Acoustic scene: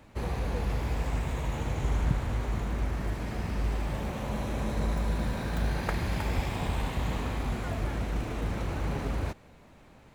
street